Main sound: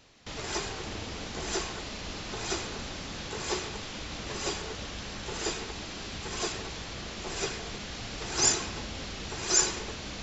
slide rail